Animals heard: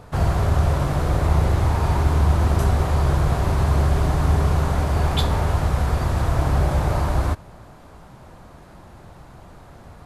Red-winged Blackbird